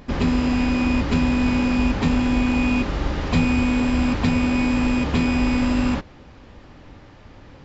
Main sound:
slide rail